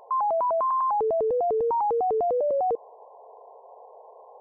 Beep&Bop
Electronic tone generated from the text "Texto de Prueba." with Matlab.
Beep, bop, effect